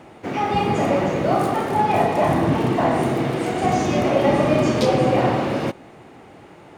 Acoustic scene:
subway station